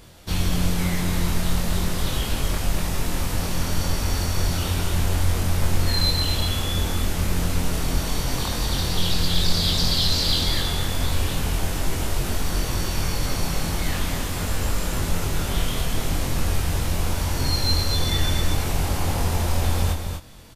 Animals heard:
Black-capped Chickadee, Dark-eyed Junco, Ovenbird, Red-eyed Vireo